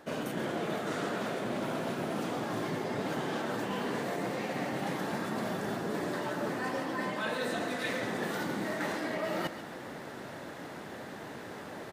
London Subway accordion music
Sound of London subway, where we can hear an accordion being played